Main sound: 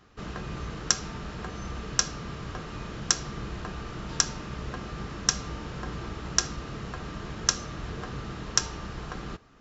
valve